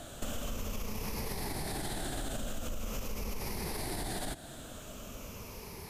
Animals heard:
Purple Finch